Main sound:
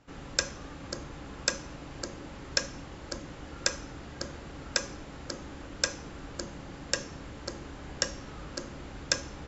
valve